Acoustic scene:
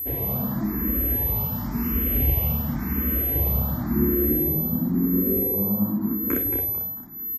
street